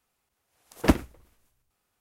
Body falling to floor 7
A body falling heavily to a carpeted floor, can also be used for hard outdoor ground.
body, collapse, collapses, collapsing, drop, dropping, fall, falling, falls, floor, ground, hit, impact